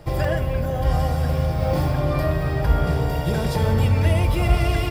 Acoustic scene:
car